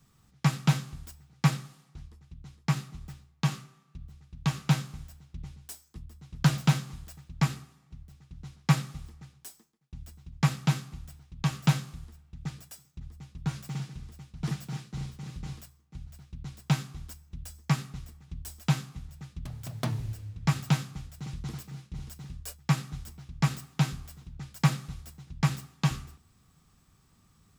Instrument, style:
drum kit, latin